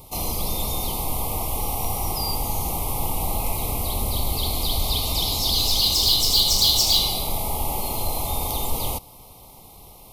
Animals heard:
Black-capped Chickadee, Black-throated Green Warbler, Chestnut-sided Warbler, Ovenbird